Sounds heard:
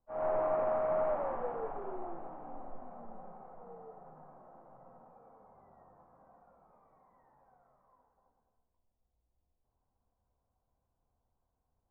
domestic sounds and home sounds